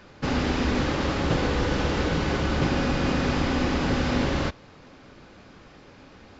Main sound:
slide rail